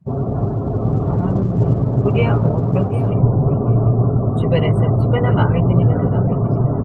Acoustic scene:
car